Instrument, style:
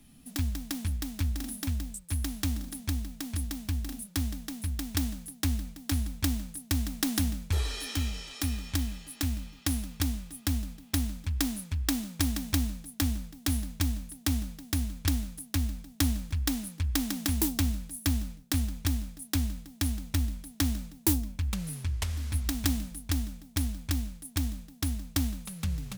drum kit, latin